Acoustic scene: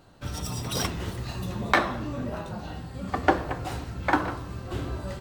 restaurant